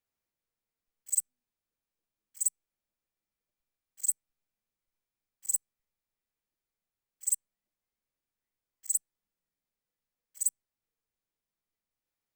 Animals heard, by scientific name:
Pholidoptera transsylvanica